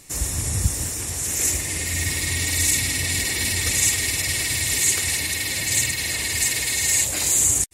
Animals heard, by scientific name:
Psaltoda harrisii